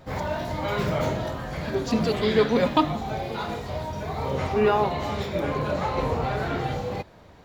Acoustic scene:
crowded indoor